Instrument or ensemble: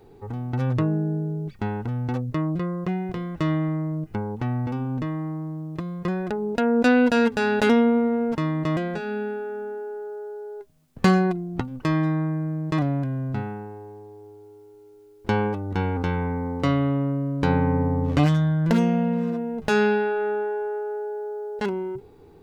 acoustic guitar